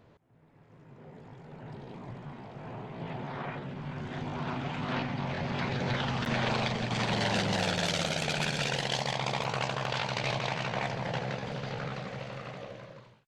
Low Airplane Fly By
A real FW-190 performing a low-altitude flyby next to the camera. Recorded at Flying Legends Airshow, edited in Audacity for removal of background noise.